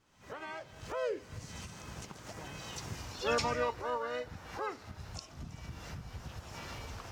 ceremonial cannon fire
Memorial day cannon fire and closing remarks from Presidio San Francisco. empty crowd noise and build up, mild siren, then two ordered cannon fires
ceremonial, cannon, day, fire